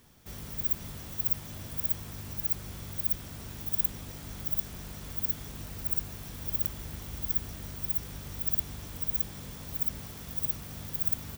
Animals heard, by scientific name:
Platycleis albopunctata